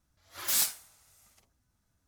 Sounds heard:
fireworks, explosion